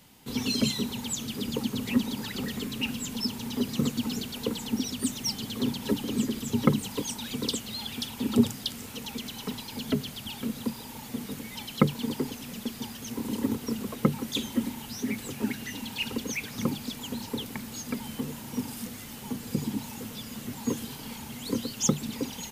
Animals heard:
Scarlet-chested Sunbird, Speckled Mousebird, White-headed Buffalo-Weaver